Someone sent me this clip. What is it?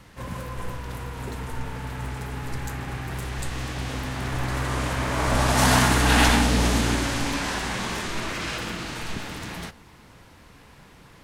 Nature - Rain storm roadside ambience
Roadside ambience in a light rain storm with vehicles occasionally passing by.
ambience, rain, storm, traffic